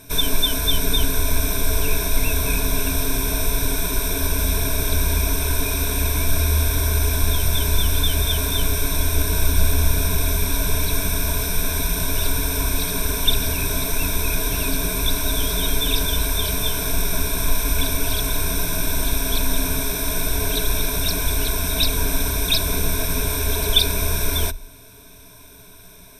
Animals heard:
Chinese Hwamei, House Finch